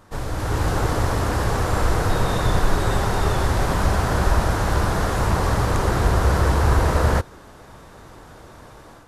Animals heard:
Blue Jay